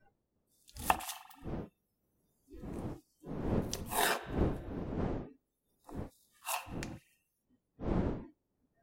VEGETABLES CUTTING - 3
Sound of someone who is cutting vegetables (chicory). Sound recorded with a ZOOM H4N Pro.
Son de quelqu’un qui coupe des légumes (endive). Son enregistré avec un ZOOM H4N Pro.
cut, knife, slice, couteau, eat, cook, legumes, kitchen, legume, nourriture, vegetable, cooking, food